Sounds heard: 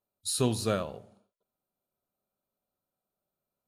human voice